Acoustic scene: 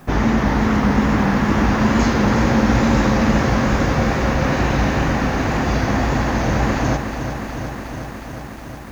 residential area